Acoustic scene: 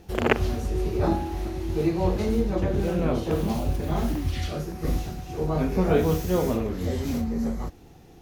crowded indoor